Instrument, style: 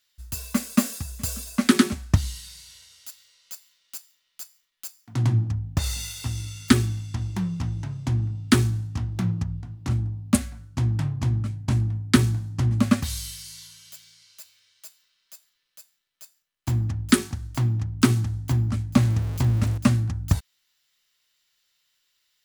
drum kit, pop